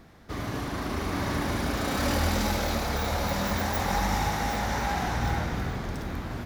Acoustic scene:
residential area